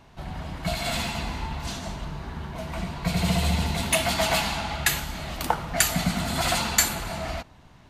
Construction sounds
There are multiple sounds recorded in a construction side.